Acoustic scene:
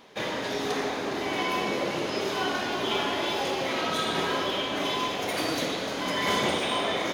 subway station